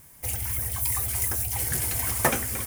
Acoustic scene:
kitchen